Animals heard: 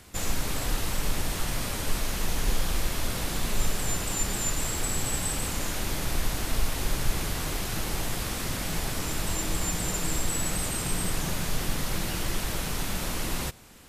Golden-crowned Kinglet